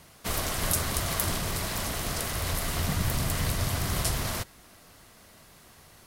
Seattle Thunder Storm 9-7-2019 #2
Thunder storm in Seattle 9-7-2019
rain, storm, thunder